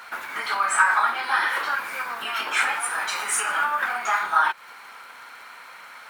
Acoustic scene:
subway